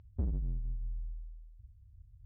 HK sawnOD Fsharp
I made this in max/mxp.
drums, kick, overdriven, one-shot, hit, oneshot, distorted, kick-drum, drum, F-sharp, sample, bass-drum, bass, bassdrum, percussion, saw